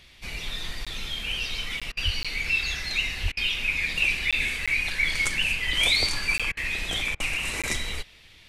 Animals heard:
Iiwi, Red-billed Leiothrix